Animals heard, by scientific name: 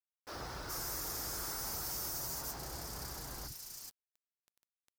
Dimissalna dimissa